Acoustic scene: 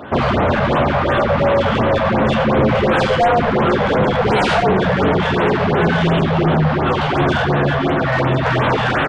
bus